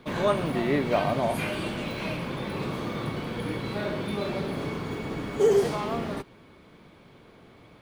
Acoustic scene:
subway station